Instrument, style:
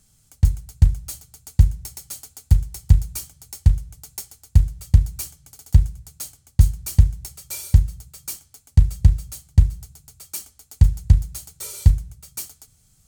drum kit, funk